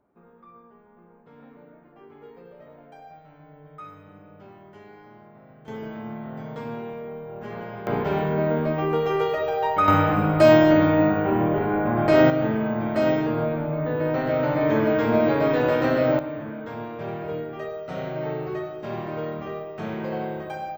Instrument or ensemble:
solo piano